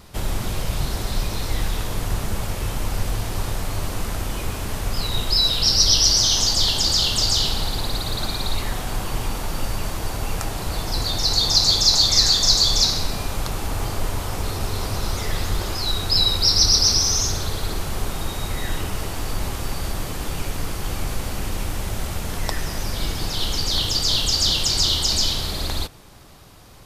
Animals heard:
Black-throated Blue Warbler, Mourning Warbler, Ovenbird, Pine Warbler, White-throated Sparrow